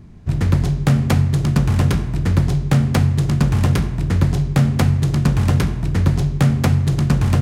african loop001 bpm130
african, loop, percussion